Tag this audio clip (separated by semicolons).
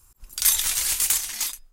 glass; shuffle